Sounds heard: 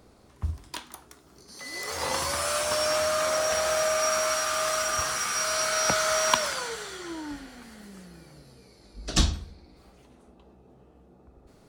door open close, footsteps, vacuum cleaner